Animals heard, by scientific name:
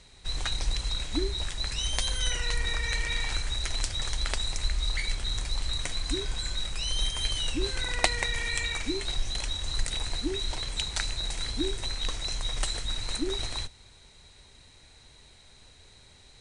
Adenomera diptyx, Leptodactylus labyrinthicus, Physalaemus albonotatus